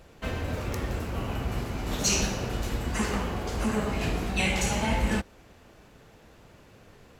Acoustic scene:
subway station